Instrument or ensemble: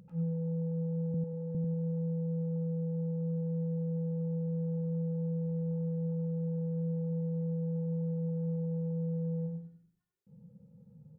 renaissance organ